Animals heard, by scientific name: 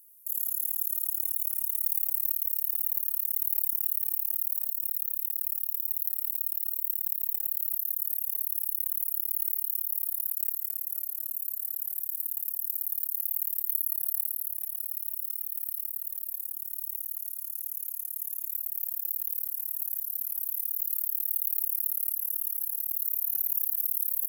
Polysarcus denticauda